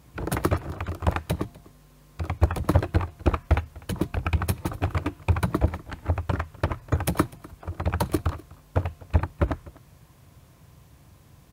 KeyBoard Typing
KeyBoard, computer, typing